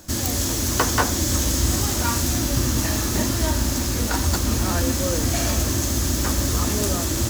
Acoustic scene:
restaurant